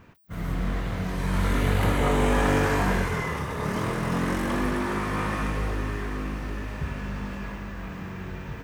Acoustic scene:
residential area